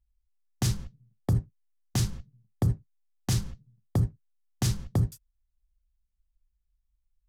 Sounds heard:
drum, percussion, musical instrument, music